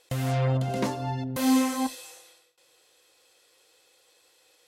This is a small fanfare progression for when a game begins. Created in GarageBand and edited in Audacity.